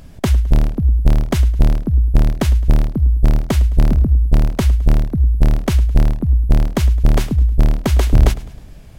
Simple Four to the Floor Loop
A simple four to the floor beat I whipped up in a tracker. Uses opm's drumatic set. I believe the bass is playing a D.
thanks for listening to this sound, number 144261
110bpm, floor, four, house, loop, simple